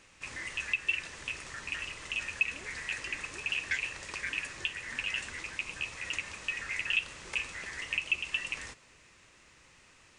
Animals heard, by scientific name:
Boana bischoffi, Leptodactylus latrans, Sphaenorhynchus surdus